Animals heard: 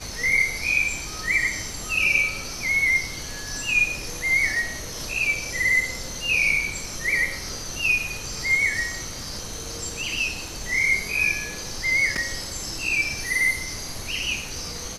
Black-billed Thrush, Undulated Tinamou